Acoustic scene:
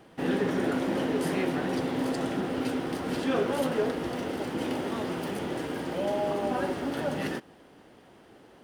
street